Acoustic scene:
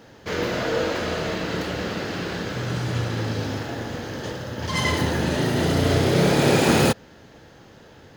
residential area